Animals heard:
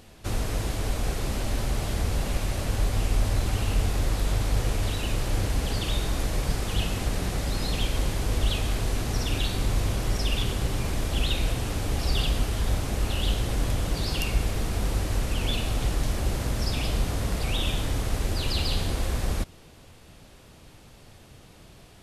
Red-eyed Vireo